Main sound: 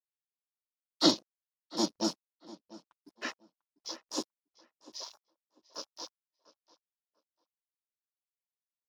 sniff